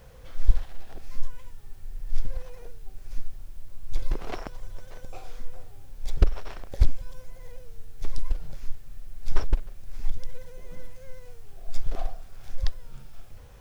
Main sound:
mosquito